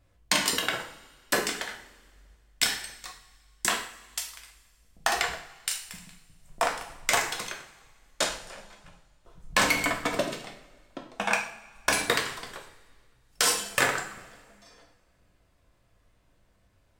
Small Plastic Break Sounds SFX
Small plastic part crashing into misc. objects around workshop and breaking. Good for small plastic items being broken.